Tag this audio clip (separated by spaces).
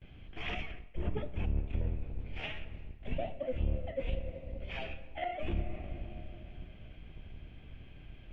cry effects